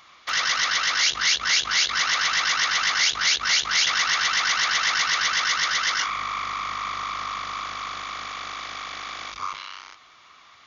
circuit bent keyboard